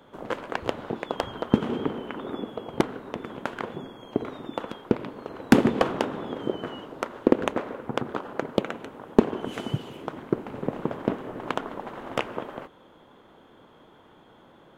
Ilotulitus Uudenvuoden aattona pienellä paikkakunnalla. Ilotulitusrakettien pauketta, välillä voimakkaita paukkuja. Joitain kaukaisia ihmisääniä.
Paikka/Place: Suomi / Finland / Vihti, Nummela
Aika/Date: 31.12.1992